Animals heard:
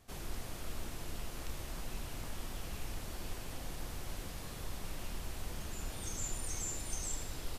Blackburnian Warbler, Red-eyed Vireo